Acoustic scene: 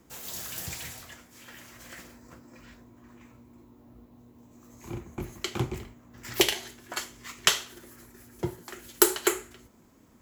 kitchen